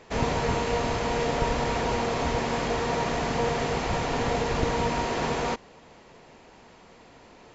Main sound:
fan